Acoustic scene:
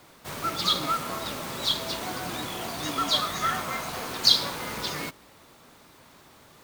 park